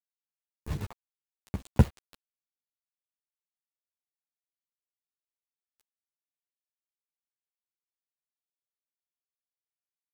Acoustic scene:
park